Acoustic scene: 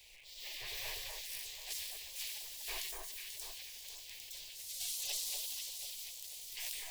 elevator